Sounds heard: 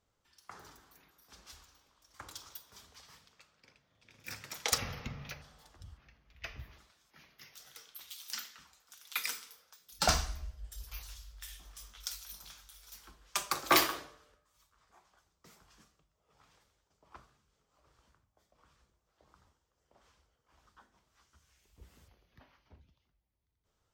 door open close, footsteps, keychain